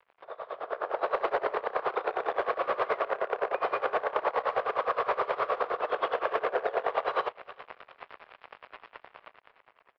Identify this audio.
[Animal] Common Frog - Call - Ribbit - Water - Grasfrosch - Wasser
Animal, Call, Frog, Frosch, Grasfrosch, Ribbit, sound, Wasser, Water